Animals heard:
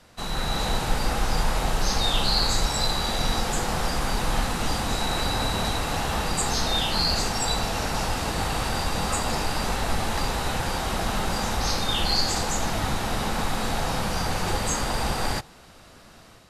Orange-billed Nightingale-Thrush, Rufous-capped Warbler